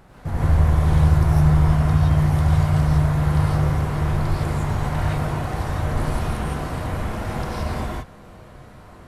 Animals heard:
Black-capped Chickadee